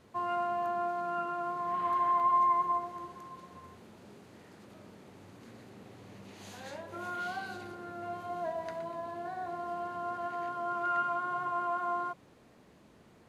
The sound of the evening call to prayer. Recorded in the Bambalapitiya area of Colombo, Sri Lanka near a mosque as people make their way to pray. The sound of people passing, crows and traffic can also be heard.